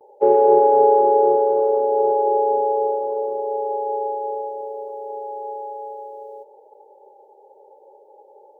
Ambient118BPM
rhodes, ambient